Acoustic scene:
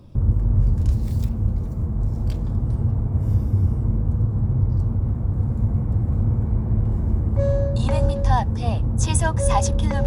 car